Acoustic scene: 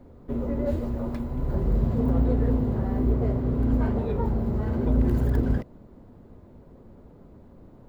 bus